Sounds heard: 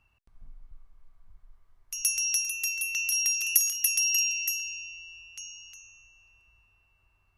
bell